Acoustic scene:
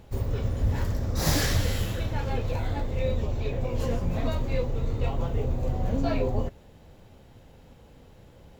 bus